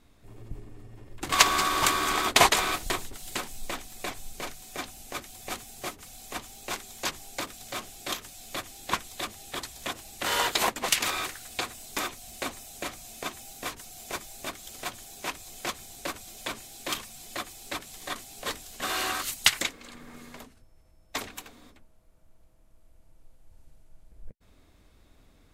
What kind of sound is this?
canon printer warming up
sci, lab, alien